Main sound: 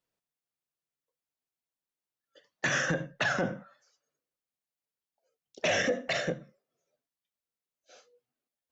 cough